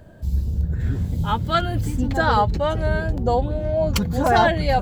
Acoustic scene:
car